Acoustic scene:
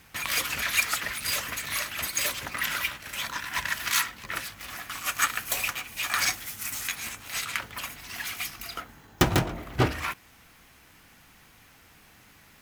kitchen